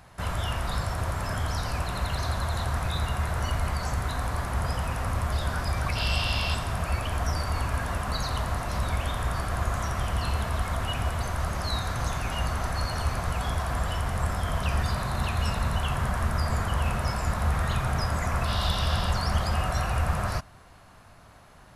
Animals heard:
Gray Catbird, Red-winged Blackbird